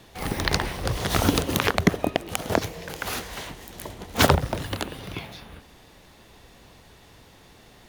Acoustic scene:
elevator